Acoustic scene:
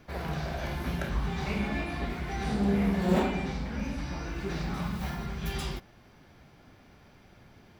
restaurant